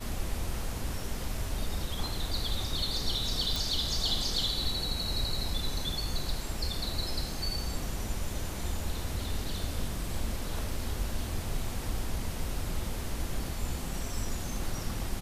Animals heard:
Brown Creeper, Ovenbird, Winter Wren